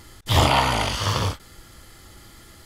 A low pitched guttural voice sound to be used in horror games, and of course zombie shooters. Useful for a making the army of the undead really scary.
Evil, gaming, Ghoul, indiedev, indiegamedev, Undead, videogames, Zombie